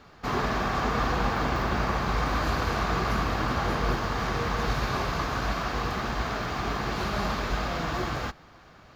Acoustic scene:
residential area